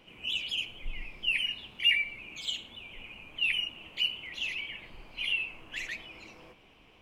Sounds of birds being busy in the morning.